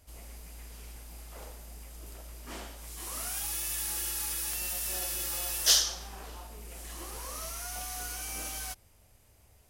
dental-procedure1
Recent visit to dentist, very close mic'ing. ambient noise in background
cleaning, dental, dentist, drill, teeth, teeth-cleaning, tooth